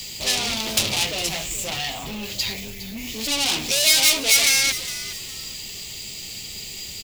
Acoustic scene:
elevator